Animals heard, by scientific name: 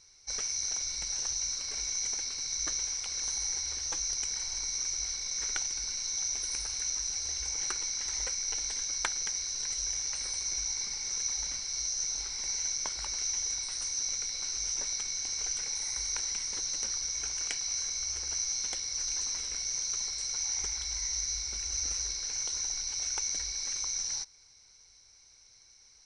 Physalaemus cuvieri